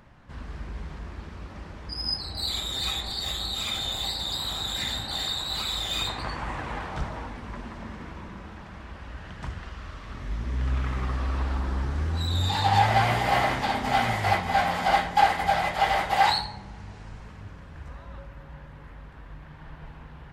creaking citylight02
used equipment - edirol-r4, sennheiser mkh406t, rycote softie
i recorded this on windy october evening at bratislava, slovakia
rust, billboard, citylight, atmosphere, nigt, creak, cars